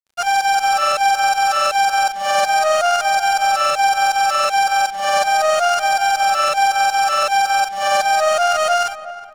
Kind of eerie but reminds me of Egypt.